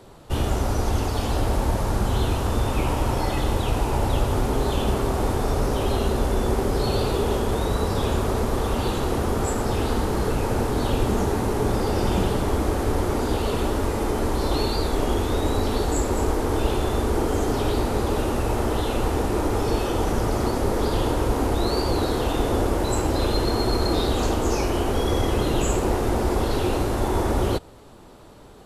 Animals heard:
Eastern Wood-Pewee, Red-eyed Vireo, Song Sparrow, unidentified bird